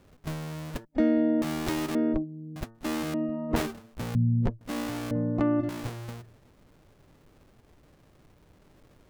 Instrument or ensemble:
acoustic guitar